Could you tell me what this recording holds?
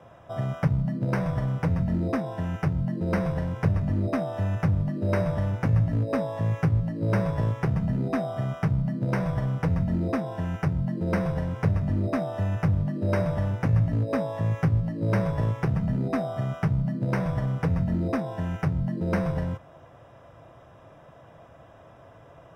8 bit game loop 005 simple mix 1 long 120 bpm
free, mario, synth, bpm, loop, gamemusic, gameloop, nintendo, electronic, 8-bit, sega, beat, 8, drum, 8-bits, game, bass, electro, music, 8bit, loops, 120, gameboy, bit